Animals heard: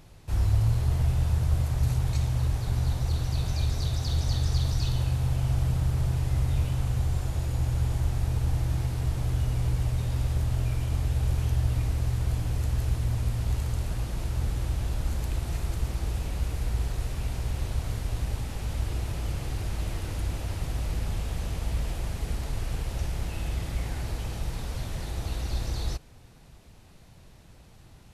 Gray Catbird, Ovenbird, Veery